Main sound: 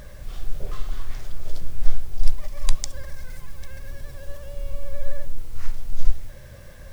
mosquito